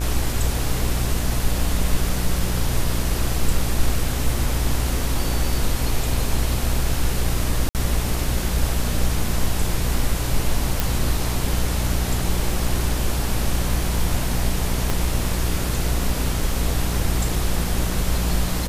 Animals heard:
Black-throated Green Warbler